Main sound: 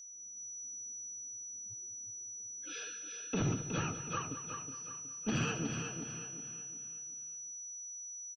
cough